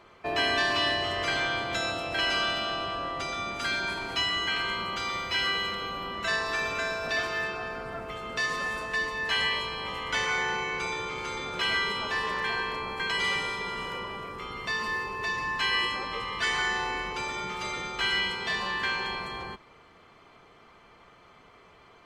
LS 34612 FR Carillon
Lunchtime ambience and close carillon.
I made this recording in a square of Nanterre city (suburb of Paris, France),at the beginning of lunchtime.
One can hear some office workers walking and talking, and in the background, sounds from the surrounding city. At 0’46’’, chimes from the bell-tower right in front of me start to ring. Nice to hear it, isn’t it ?
Recorded in September 2020 with an Olympus LS-3 (internal microphones, TRESMIC system on).
Fade in/out and high pass filter at 160Hz -6dB/oct applied in audacity.